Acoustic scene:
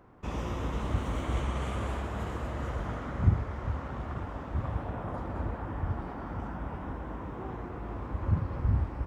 residential area